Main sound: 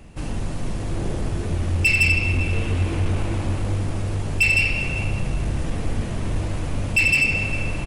beep or bleep